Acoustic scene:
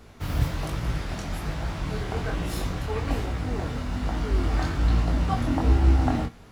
residential area